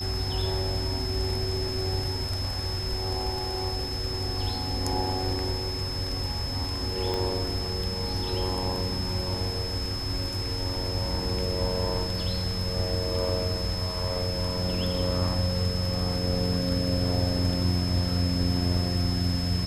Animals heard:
Red-eyed Vireo